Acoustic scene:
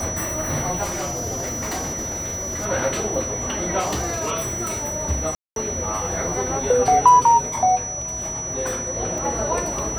restaurant